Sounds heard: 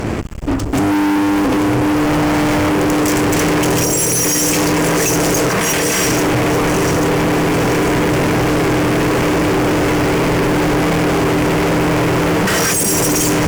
keychain, microwave